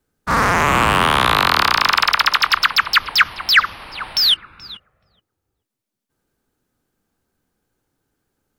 Trap Digital Shot 10 Too many beans
Funny Dub Siren.
Weird computer effect.